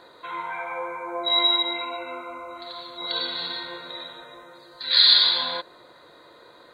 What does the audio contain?
Guitar Metallic Granulated
This could be used (for example) as a sci-fi bed or other background.
This sound was created using a guitar recording, modified with the USSS Tools for the pure data programme. I granulated it and did other things but I can't remember what.
fi, metallic, guitar, mysterious, sci-fi, sci, scifi